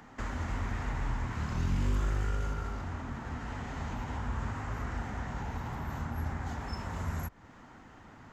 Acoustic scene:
street